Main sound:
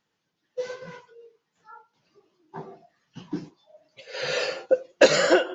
cough